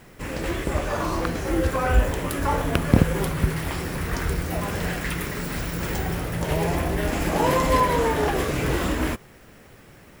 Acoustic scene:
crowded indoor